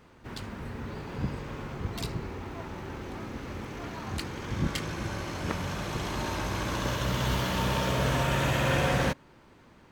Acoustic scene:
street